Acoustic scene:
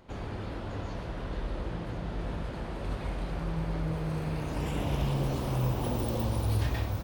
street